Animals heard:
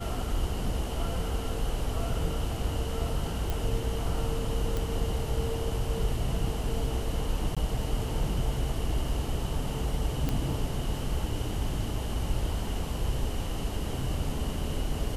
Canada Goose